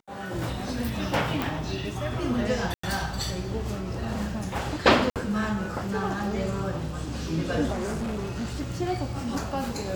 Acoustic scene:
restaurant